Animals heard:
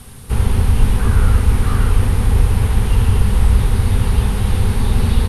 American Crow, Hermit Thrush, Ovenbird, Red-eyed Vireo